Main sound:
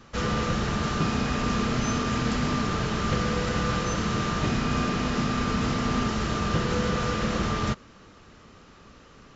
slide rail